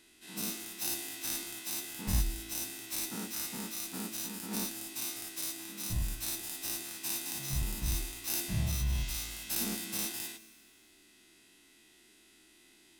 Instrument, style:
drum kit, jazz